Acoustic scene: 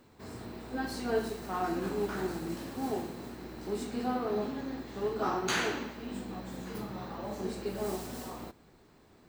cafe